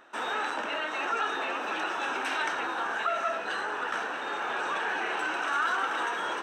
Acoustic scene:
subway station